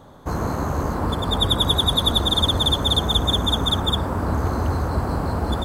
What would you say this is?
china cricket
a close up of a chinese cricket with faint sounds of the city in background. recorded in beijing.